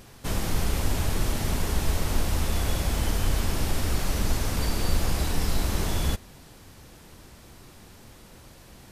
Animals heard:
Black-capped Chickadee, Black-throated Green Warbler